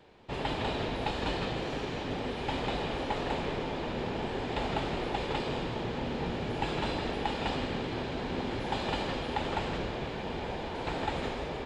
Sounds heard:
train, rail transport, vehicle